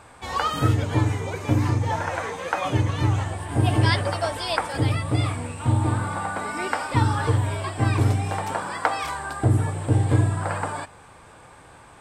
Kitano jinja shrine matsuri
Ambient sounds of small local festival in Kitano Jinja. Music plays, taiko drums sounds, people talinkg. Magome, Tokyo. Raw, unedited, Tascam DR-40
Magome, Tokyo, shrine